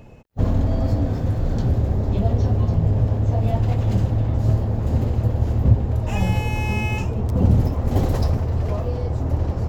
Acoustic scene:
bus